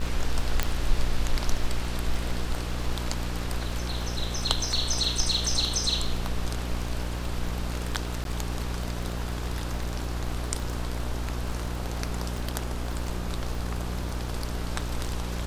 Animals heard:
Ovenbird